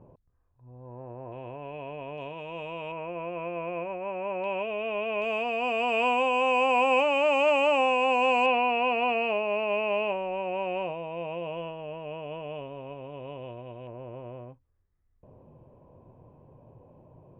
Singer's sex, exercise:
male, scales